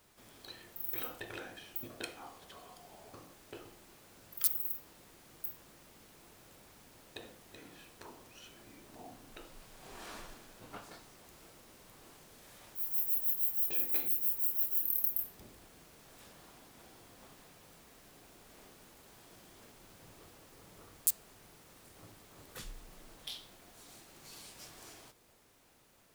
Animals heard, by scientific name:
Poecilimon zwicki